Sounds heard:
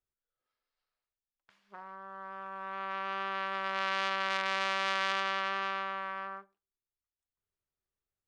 trumpet, brass instrument, musical instrument, music